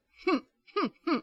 regular show style laugh
mimicking some things usually heard in "regular show"
voice, show, regular